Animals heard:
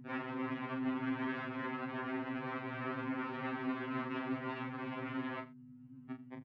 Tufted Titmouse